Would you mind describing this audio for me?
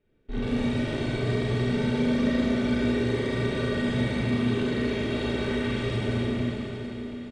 a washer spinning its way down a length of threaded rod, or bolt rod. This one is the dry sample. My username is the same if you want to search by author, otherwise do a filename search using "washerspin"
gurgling, metal, oscillating, shimmying, spinning, whirring